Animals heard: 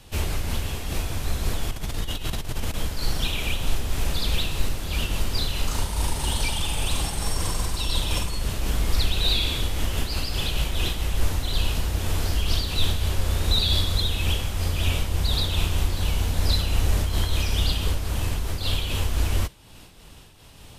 Black-throated Green Warbler, Blue-headed Vireo, Eastern Wood pewee, Red Squirrel, Red-eyed Vireo